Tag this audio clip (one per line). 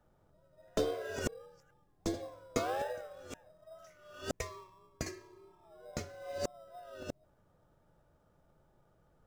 Water
Splash
Liquid
Springy
Boing
Bowls